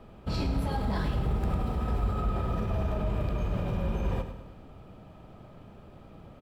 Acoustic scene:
subway